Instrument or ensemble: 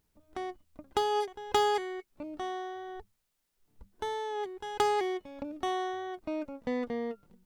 acoustic guitar